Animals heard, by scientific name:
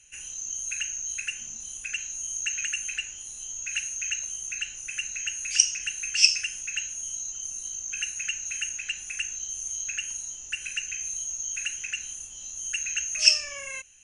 Dendropsophus minutus, Leptodactylus podicipinus, Physalaemus albonotatus